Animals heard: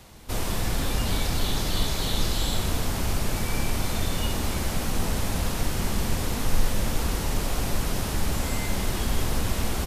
Brown Creeper, Hermit Thrush, Ovenbird